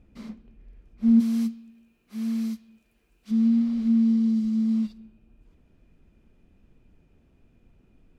Blowing in water Bottle Manipulation
Blowing into the top of a plastic water bottle. This is the manipulated file.